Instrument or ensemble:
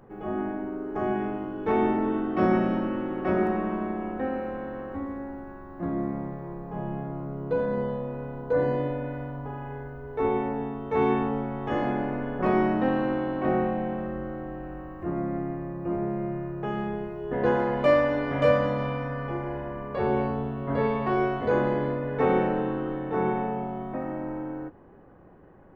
solo piano